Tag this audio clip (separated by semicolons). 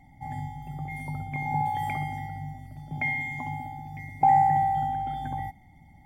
bells; ding; ring; stereo; water; windchime